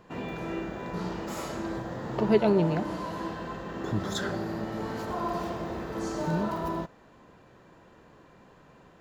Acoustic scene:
cafe